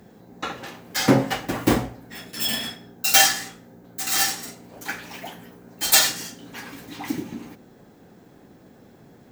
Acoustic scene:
kitchen